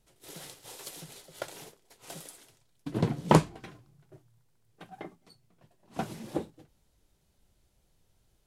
Opening and closing wooden drawers, searching for something. Mono recording.
close, drawer, drawers, looking, open